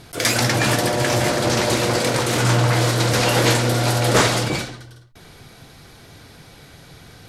Garagedeur-Sluiten2
Sluiten van een Garagedeur. Closing a garage door
sluiten, deur